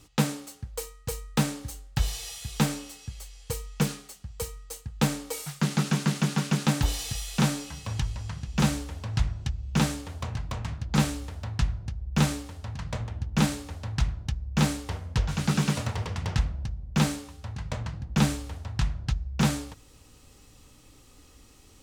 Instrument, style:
drum kit, rock